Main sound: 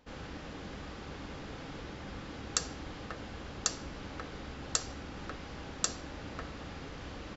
valve